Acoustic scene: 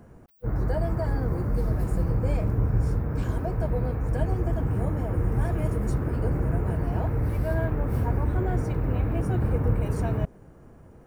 car